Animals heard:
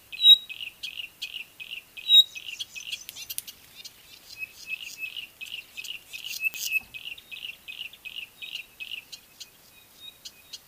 Pygmy Batis, Yellow-breasted Apalis